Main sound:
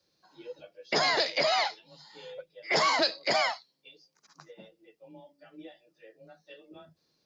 cough